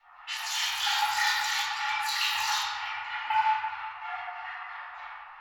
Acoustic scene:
restroom